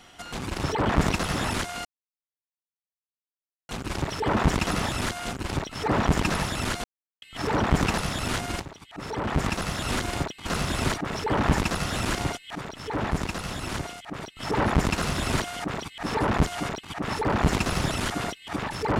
rhythmic bright burble n glitch
Casio CA110 circuit bent and fed into mic input on Mac. Trimmed with Audacity. No effects.